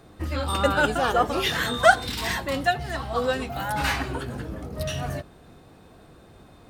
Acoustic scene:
crowded indoor